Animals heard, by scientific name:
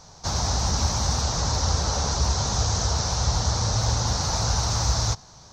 Magicicada cassini